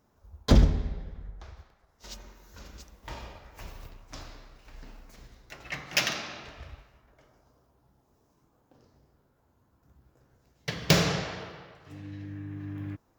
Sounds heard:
door open close, footsteps, microwave